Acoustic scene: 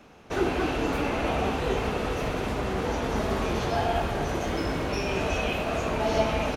subway station